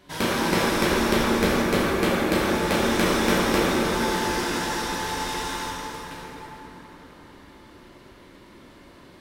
Sonicposcard LPFR Youenn Yann-Gaël Smahane
Here is a Postcard from students of La Poterie, Rennes in France.